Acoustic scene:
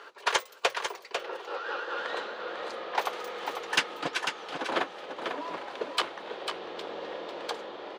car